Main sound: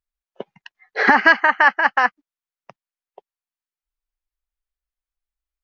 laughter